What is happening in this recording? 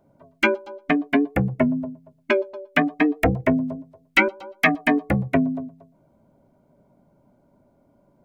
MIDI/OSC lines generated with Pure-Data and then rendered it in Muse-sequencer using Deicsonze and ZynAddSubFX synths.
music, new, electro, ambient, loop